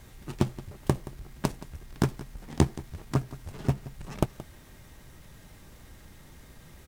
Thumping on a balloon in front of a cheap Radio Shack clipon condenser.